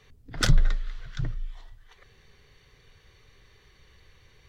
Take seatbelt off
Unplugging seatbelt inside car.